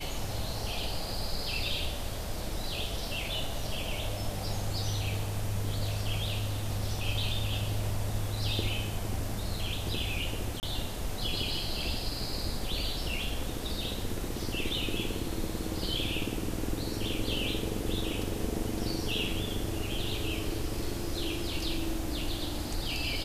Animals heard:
Ovenbird, Pine Warbler, Red-eyed Vireo